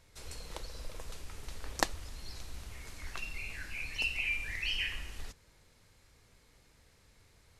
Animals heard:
Red-billed Leiothrix, Warbling White-eye